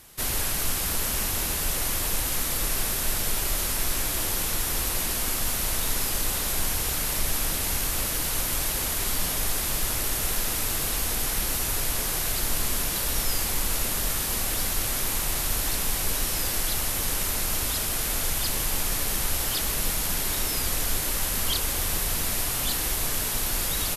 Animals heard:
Hawaii Amakihi, House Finch